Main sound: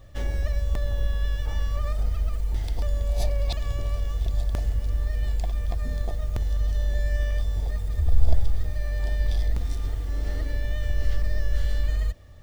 mosquito